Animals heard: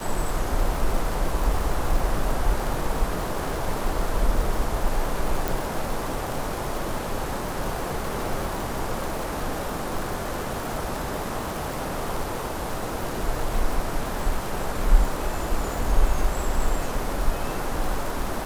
Golden-crowned Kinglet, Red-breasted Nuthatch